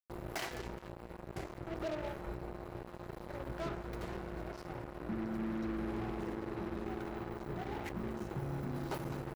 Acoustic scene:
crowded indoor